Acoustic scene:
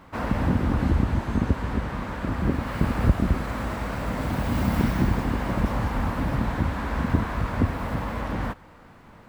street